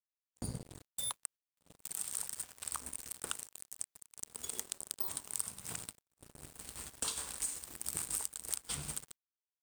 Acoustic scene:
elevator